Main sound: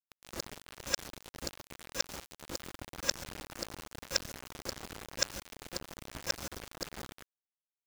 valve